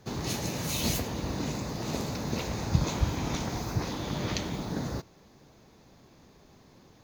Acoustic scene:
park